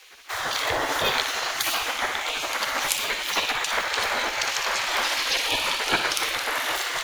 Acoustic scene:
park